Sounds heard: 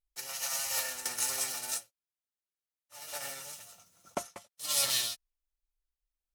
insect, wild animals, animal